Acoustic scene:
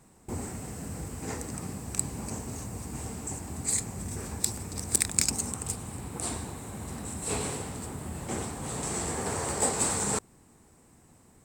subway station